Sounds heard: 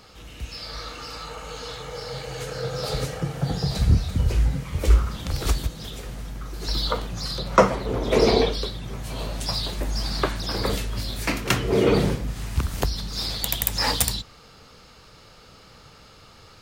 footsteps